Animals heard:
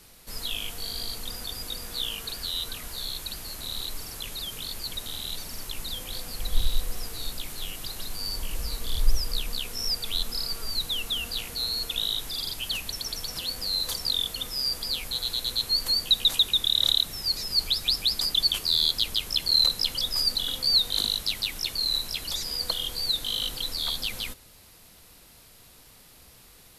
Eurasian Skylark, Japanese Bush Warbler